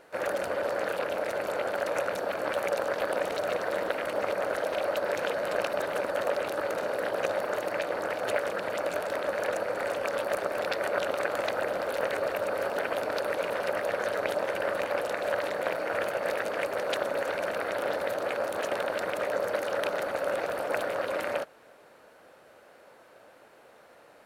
Heater sausages with bubbling water
heater, hotdog